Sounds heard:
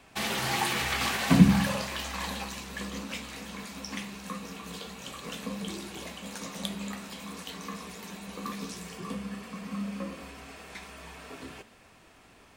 running water, toilet flushing